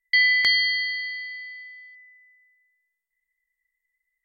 Ping Ping!
If you enjoyed the sound, please STAR, COMMENT, SPREAD THE WORD!🗣 It really helps!